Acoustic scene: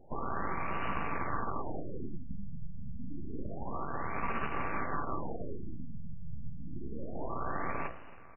subway station